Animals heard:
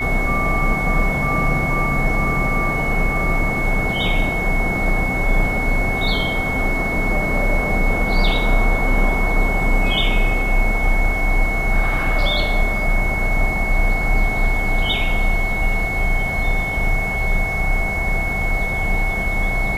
Blue-headed Vireo, Common Yellowthroat, Hermit Thrush, Purple Finch